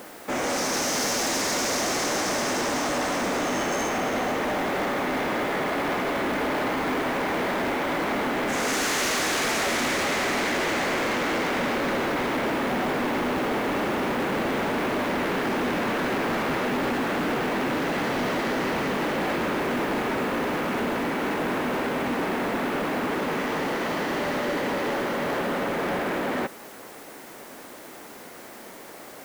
Recorded with an iPhone 4 with Tascam stereo condenser mike, waiting for my train to Paris at the Liège Guillemins train station. We hear the size of the space at first then a passenger announcement and eventually trains letting off compressed air, trains arriving and departing and more announcements. Finally, some passengers passing by can be heard speaking.
announcement, arrival, Big, departure, hall, information, passenger, reverb, Station, train